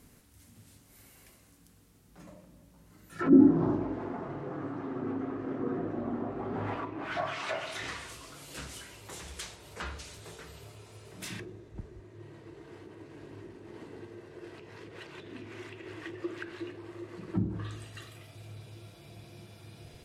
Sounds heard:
footsteps, running water, toilet flushing